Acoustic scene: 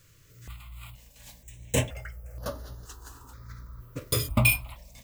kitchen